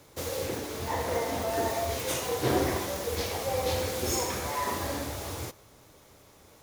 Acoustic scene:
restroom